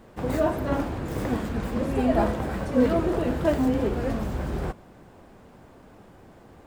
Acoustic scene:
subway station